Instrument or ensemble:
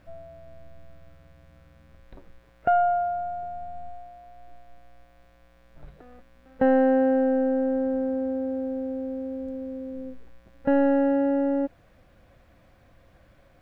electric guitar